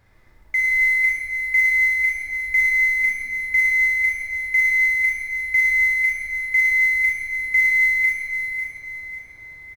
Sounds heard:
alarm